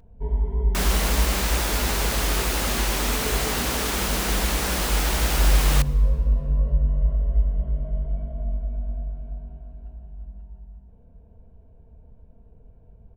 deep china pad 01
re-edit of this sound::
ran it through fl studio. pitched it down 2 octaves, oviously faded the in and out, put a phaser & flanger on it, filtered it, and 2 delays at different times.
alien, dark, deep, evil, horror, sci-fi, sinister, space, spooky, suspense